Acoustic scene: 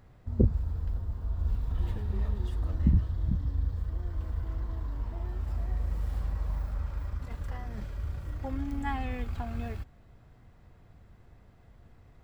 car